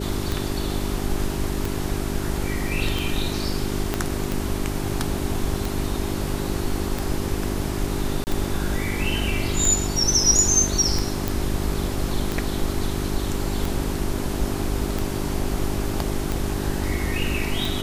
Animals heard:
Brown Creeper, Ovenbird, Swainson's Thrush, Winter Wren